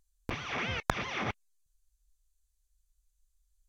Alien Weapon 007
This sound was created by the same process as the other sounds in this pack (see descriptions).
noise, amp-VST, experimental, arifact, Revalver-III, virtual-amp, amplifier, glitch, amp-modelling